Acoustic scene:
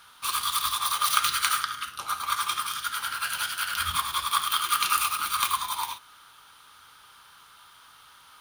restroom